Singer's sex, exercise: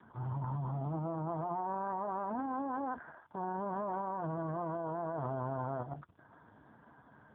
male, arpeggios